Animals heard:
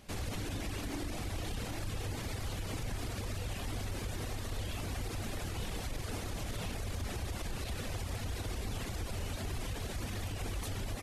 Red-eyed Vireo